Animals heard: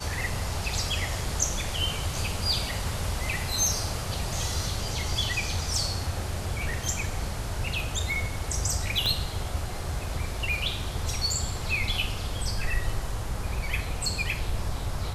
Gray Catbird, Ovenbird